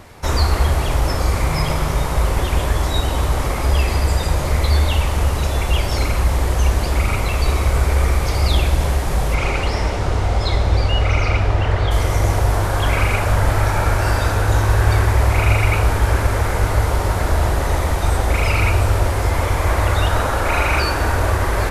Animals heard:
Gray Catbird